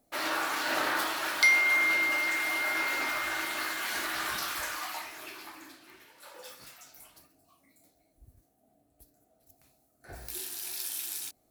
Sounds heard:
phone ringing, running water, toilet flushing